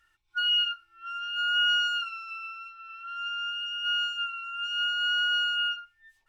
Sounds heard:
wind instrument and woodwind instrument, musical instrument, music